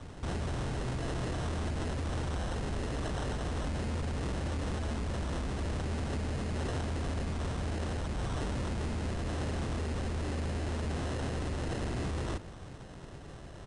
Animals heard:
American Goldfinch